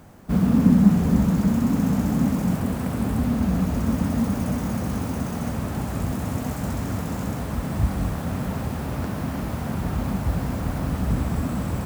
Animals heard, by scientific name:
Chorthippus biguttulus